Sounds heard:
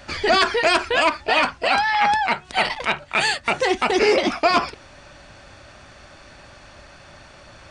laughter, human voice